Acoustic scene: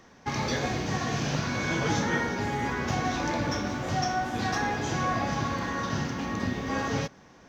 crowded indoor